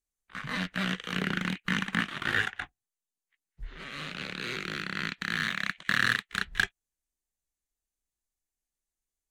Stretching effect
A cartoon stretching sound I made with a balloon.
cartoon, stretch